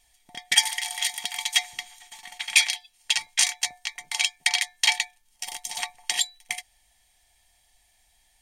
rock in a soda can
recordings of a grand piano, undergoing abuse with dry ice on the strings